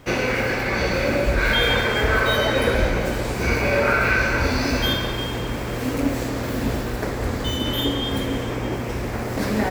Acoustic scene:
subway station